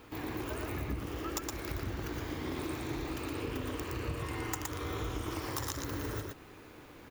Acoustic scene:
street